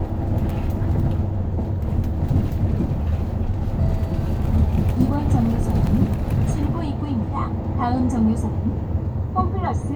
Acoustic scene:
bus